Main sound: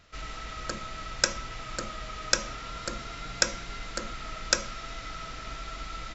valve